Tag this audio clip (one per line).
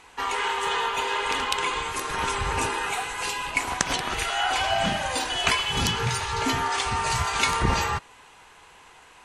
election-night
crowd-cheering
streets
field-recording